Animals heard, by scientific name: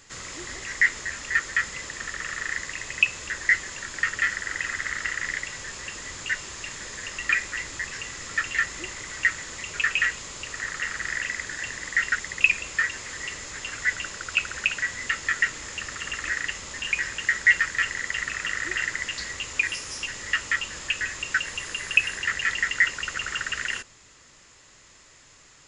Leptodactylus latrans, Sphaenorhynchus surdus